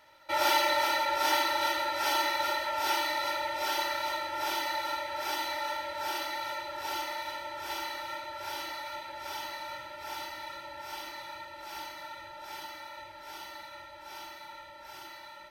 Delayed Cinematic Bell 2
An echoing climax effect with multiple filters applied.
Delay and reverb added in Audacity.
echo, delay, epic, climax, ring, effect, cinematic, bell, trailer, ringing, transition, reverb